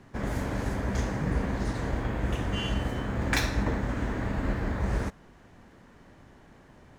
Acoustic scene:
elevator